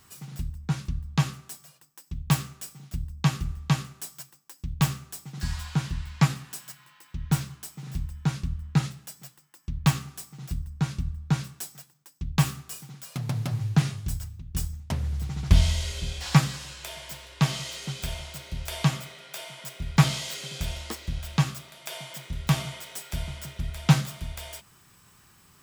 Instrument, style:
drum kit, funk